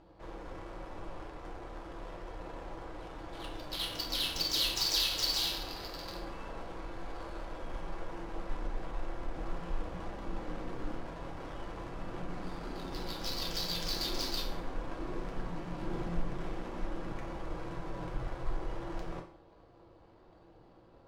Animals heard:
Eastern Wood pewee, Golden-crowned Kinglet, Ovenbird, Pine Warbler